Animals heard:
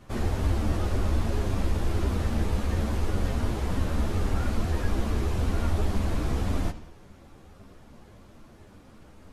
Canada Goose